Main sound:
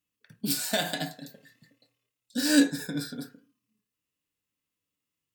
laughter